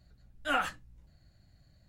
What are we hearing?
35-voz dolor2
pain voice sound
sound, male, voice, pain